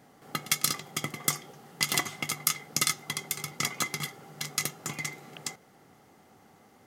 Popping corn in a covered metal saucepan. Sound recorded with the Mini Capsule Microphone attached to an iPhone.
frying, popcorn, popping, metal, kitchen, saucepan